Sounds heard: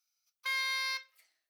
wind instrument and woodwind instrument, musical instrument, music